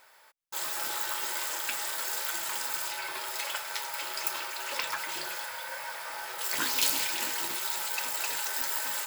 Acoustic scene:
restroom